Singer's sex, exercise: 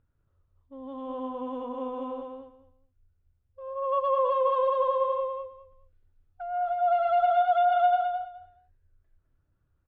female, long tones